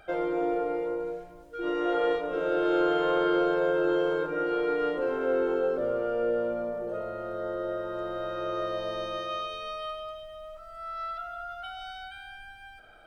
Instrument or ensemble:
wind octet